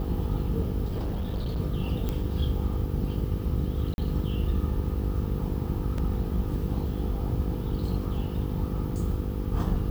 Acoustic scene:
residential area